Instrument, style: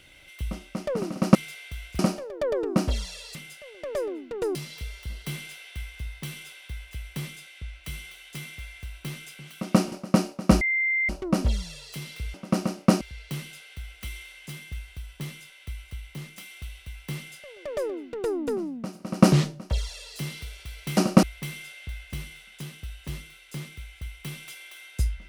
drum kit, latin